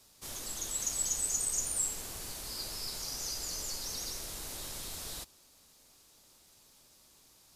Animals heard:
Black-throated Blue Warbler, Blackburnian Warbler, Nashville Warbler, Ovenbird